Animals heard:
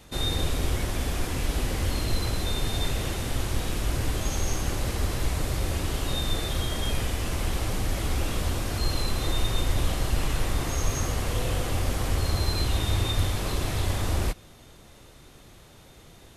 Black-capped Chickadee